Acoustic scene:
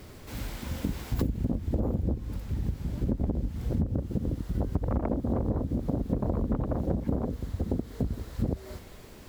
park